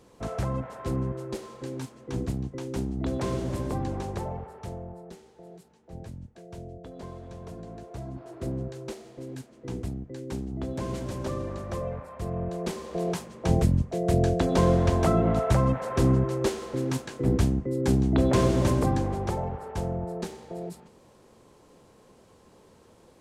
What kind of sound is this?
Waiting in the cartoon lounge for the airplane. Let's go on holidays!